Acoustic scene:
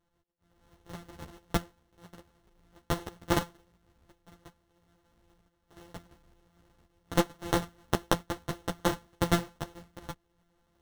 kitchen